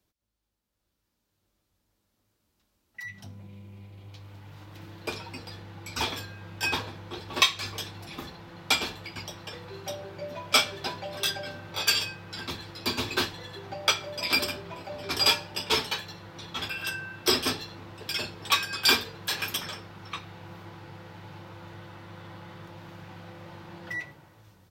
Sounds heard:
cutlery dishes, microwave, phone ringing